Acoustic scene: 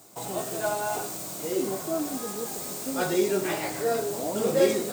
restaurant